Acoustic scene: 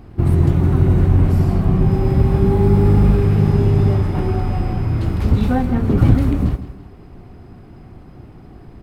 bus